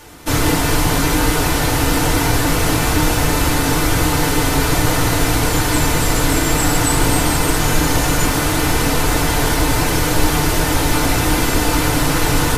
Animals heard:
Golden-crowned Kinglet